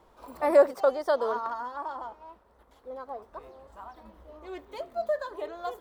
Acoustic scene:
park